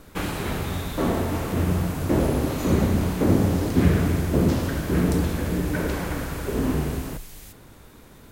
Prison cell door open and close // Vankikopin ovi auki ja kiinni
Prison cell door open and close, fading footsteps in the corridor.
Vankikopin ovi auki ja kiinni, etääntyvät askeleet käytävässä.
Paikka/Place: Suomi / Finland / Helsinki, keskusvankila / Central prison
Aika/Date: 23.08.1978
Kiinni, Yleisradio, Field-Recording, Door, Lock, Vankila, Yle, Open, Selli, Auki, Ovi, Finnish-Broadcasting-Company, Cell, Finland, Jail, Close, Prison